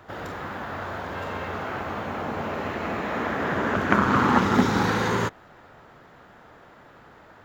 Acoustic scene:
street